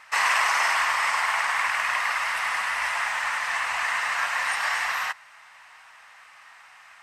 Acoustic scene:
street